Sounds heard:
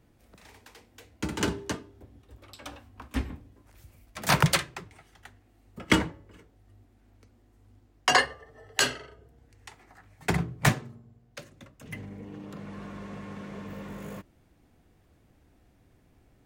cutlery dishes, microwave